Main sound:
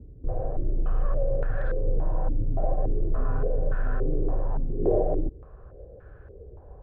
mosquito